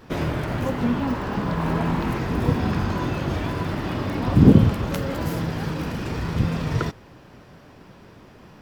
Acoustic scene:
street